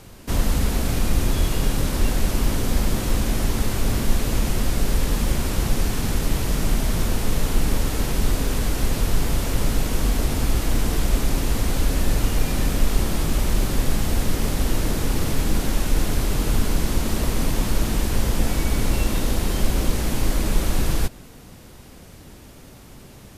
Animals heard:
Hermit Thrush